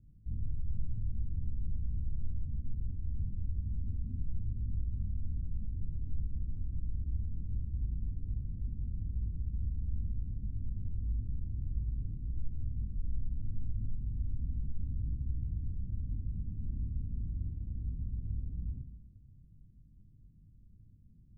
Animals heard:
American Robin